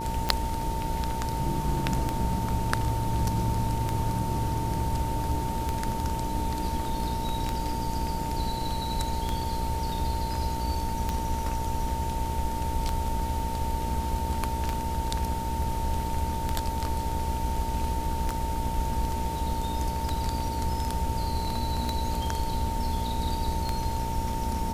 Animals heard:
Winter Wren